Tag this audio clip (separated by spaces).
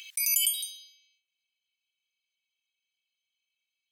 xylophone bells percussion instrument